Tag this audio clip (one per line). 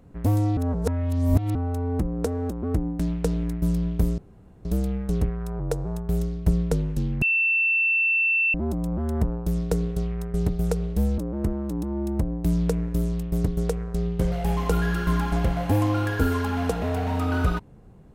120bpm
Bb
loop
minor
music
reasonCompact